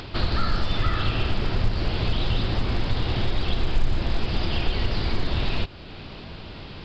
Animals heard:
American Crow, Chestnut-sided Warbler, Red-eyed Vireo, Wood Thrush